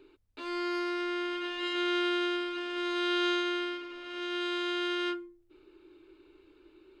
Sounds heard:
bowed string instrument, musical instrument, music